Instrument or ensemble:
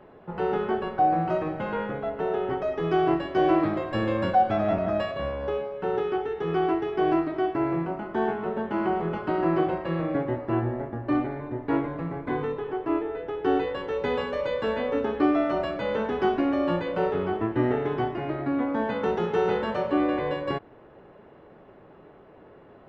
solo piano